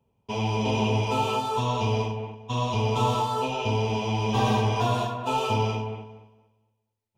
Choir loop my score
Made by FL Studio +FXs
choir, tragedy, solo, trailer, soundtrack, booming, dramatic, dynamic, sountracks, cinematic, epic, movie, loop